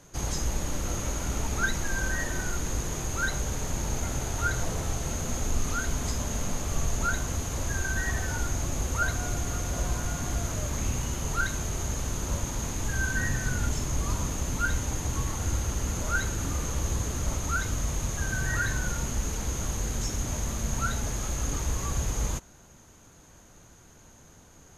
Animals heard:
Gray-headed Chachalaca, Long-tailed Manakin, Rufous-capped Warbler